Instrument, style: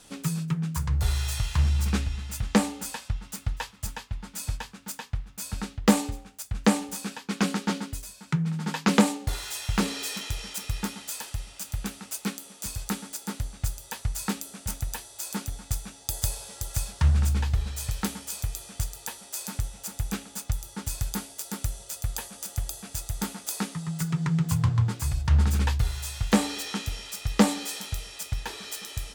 drum kit, jazz